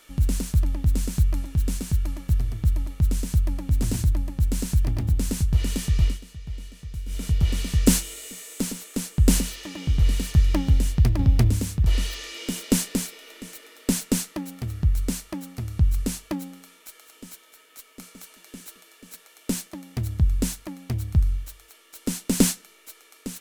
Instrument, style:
drum kit, jazz